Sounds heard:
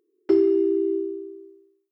ringtone, telephone, alarm